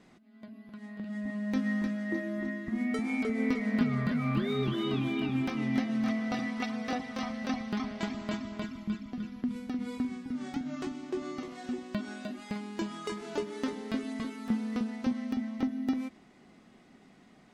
More output from yet another Analog Box circuit that, as far as I can figure, I created. Not quite as musical as you might prefer, because the delays don't seem to be timed with the pitch changes, but whatever... this still evokes a sort of mood for me. I can't quite place it, but it kind of takes me back to the early 1970's, reading "Saga UFO Report" and watching "In Search Of...", even though neither had music like this. So I just thought I should include this little snippet of output in case anyone else finds it fun. You're not likely to find it useful, IMHO. The reason I say "as far as I can figure" is that this circuit goes way back to my early days of messing around with Analog Box, and for all I know, I may have started with an existing bot and just changed it around, but when I went looking through the available jambots out there, I never noticed anything very much like this one. So I think I created it. Oh well. In any case, I did create this sound file.